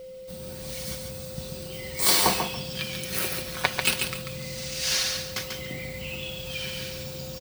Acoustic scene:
park